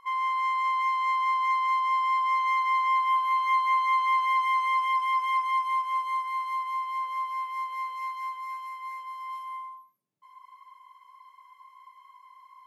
One-shot from Versilian Studios Chamber Orchestra 2: Community Edition sampling project.
Instrument family: Woodwinds
Instrument: Flute
Articulation: expressive sustain
Note: C6
Midi note: 84
Midi velocity (center): 31
Microphone: 2x Rode NT1-A spaced pair
Performer: Linda Dallimore